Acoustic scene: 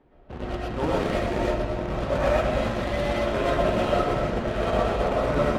crowded indoor